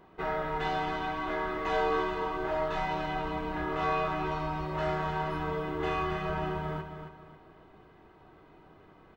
church bells
High quality mono recording of Swiss Catholic monastery bells at Einsiedeln. Recorded direct to Soundforge from microphones placed in the 2 towers, one radio mic and the other wired.
Recorded during the setup for Weltheater 2007
church, monastery